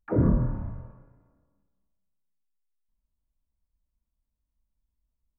Sci Fi sounding hit reminding of an electro magnetic shield being struck. This can also be used for firing futuristic weapons.